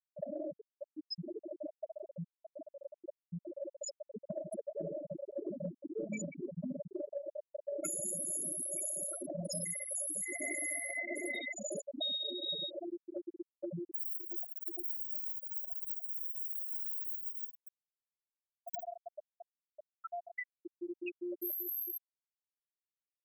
Train Trip Loud 2
Recording of a long train trip in an electric tilt train, captured between the carriages.
Recorded using the Zoom H6 XY module.
announcement, close, electric, emu, fast, loud, motor, rail, railway, station, track, train, travel, trip, whine